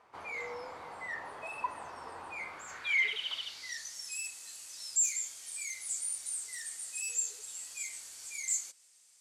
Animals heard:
Andean Motmot, Chestnut-capped Brushfinch, Golden-faced Tyrannulet, White-tipped Dove, Yellow-backed Oriole